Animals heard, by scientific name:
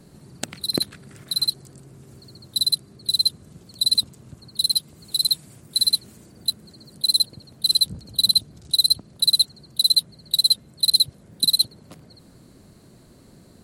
Gryllus campestris